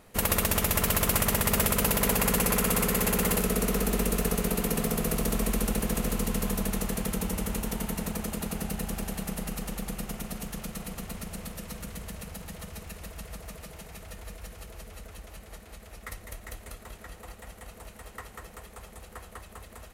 Porsche Allgaier 1957 12 hp
the sound of a Porsche Allgaier tractor from 1957 with 12 hp, recorded in a barn using a Roland R-05 recorder
old, Porsche, 1957, Allgaier, engine, tractor, sound-museum